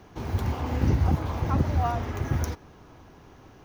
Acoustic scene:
street